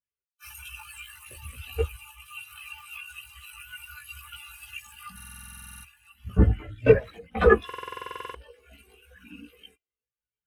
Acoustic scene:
kitchen